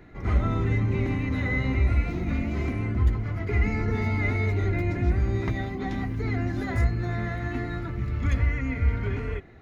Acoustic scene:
car